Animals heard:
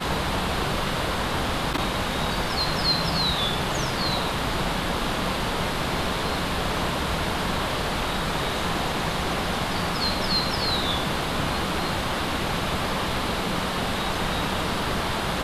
Cabanis's Ground-Sparrow